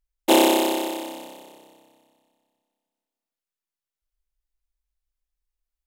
Blips Trails: C2 note, random short blip sounds with short tails from Massive. Sampled into Ableton as instant attacks and then decay immediately with a bit of reverb to smooth out the sound, compression using PSP Compressor2 and PSP Warmer. Random parameters, and very little other effects used. Crazy sounds is what I do.